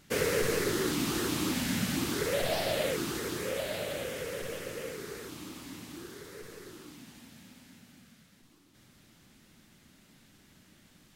Wind: i recorded a white noise in my sequencer then i passed a natural wind noise in a matching eq i apply the borrow of it on the white noise then i passed the white noise processed in a wha wha filtering plug in . to make the sound move i apply the automation parameter to the envelope shape and the envelope release of the filter then i played with them to make the sound more natural..
i put AN EQ on the master to finalize and a little bit of convolution reverb to widen the spectre.
it was all mixed and processed in ableton live with a little finalisation with peak and a limiter.
iced, wind